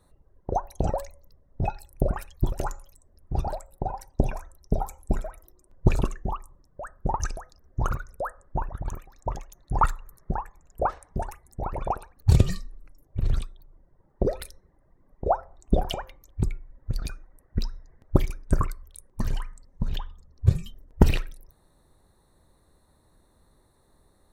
The sound of me placing a large ceramic bowl into a sink full of water in various ways. Be aware some of these are really loud, so be careful! Recorded with an AT4021 mic into a modified Marantz 661.
blub, liquid, water, gurgle